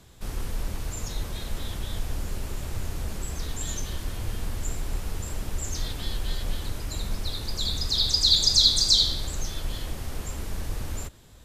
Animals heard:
Black-capped Chickadee, Ovenbird